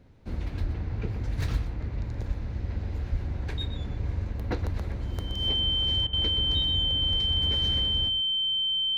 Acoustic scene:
bus